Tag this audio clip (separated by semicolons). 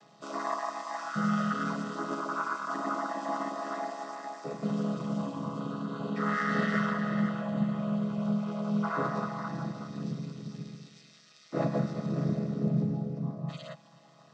aliens; ghosts; halloween; haunting; scary; screams; spacey; spooky